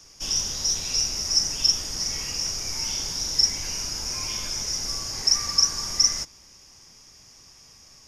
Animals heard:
Buff-breasted Wren, Dusky-capped Greenlet, Hauxwell's Thrush, Screaming Piha